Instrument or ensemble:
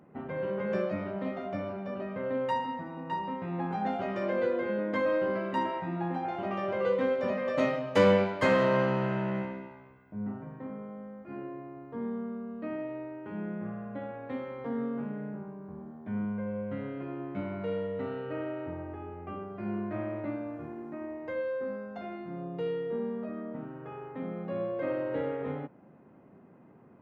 solo piano